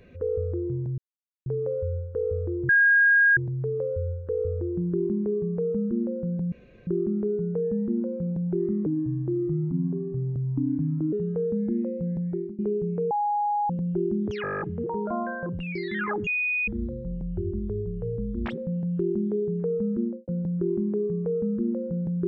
fm stuff for film waiting around
music made for pondering. filler music between scenes maybe. could be used in a video game also when making a purchase or visiting a market
acting, digitone, film, hills, market, movie, ponder, question, science, scifi, shop, think, waiting, zelda